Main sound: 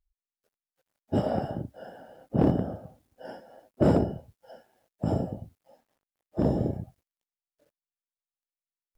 sigh